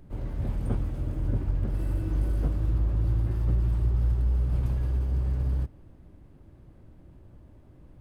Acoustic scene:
bus